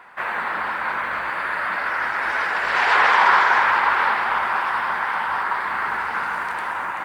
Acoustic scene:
street